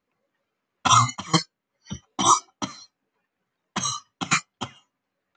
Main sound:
cough